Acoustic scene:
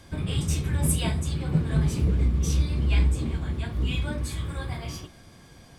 subway